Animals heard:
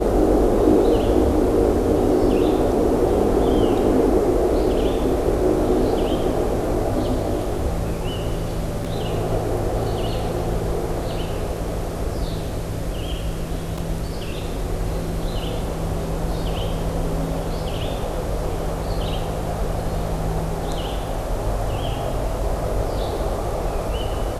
Red-eyed Vireo